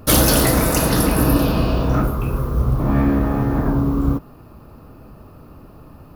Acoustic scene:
restroom